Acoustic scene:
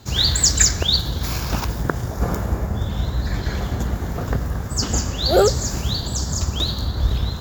park